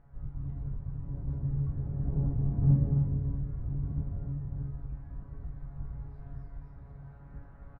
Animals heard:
American Goldfinch